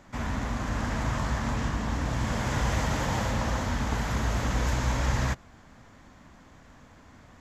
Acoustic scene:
street